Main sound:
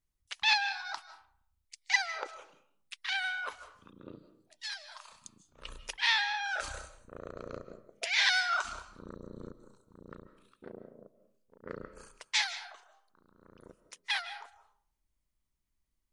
cat meow